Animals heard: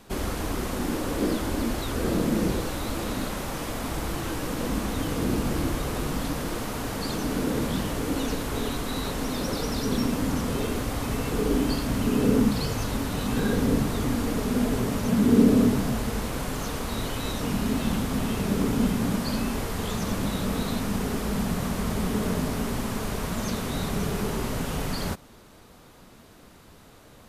Dusky Flycatcher, MacGillivray's Warbler, Mountain Chickadee, Mountain Quail, Red-breasted Nuthatch